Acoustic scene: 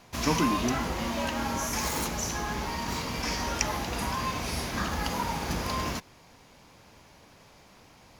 restaurant